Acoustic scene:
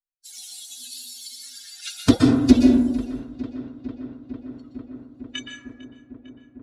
kitchen